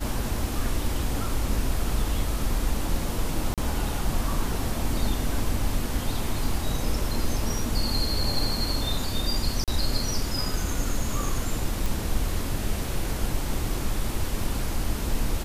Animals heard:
American Crow, Red-eyed Vireo, Winter Wren